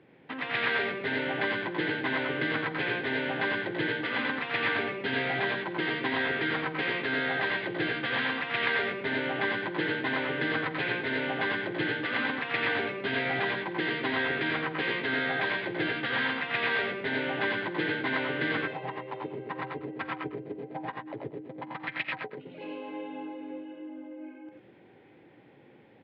The chase - 27:12:2020, 19
chase, dance, electro, electronic, house, loop, music, synth, techno